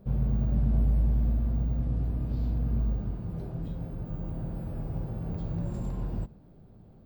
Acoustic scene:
bus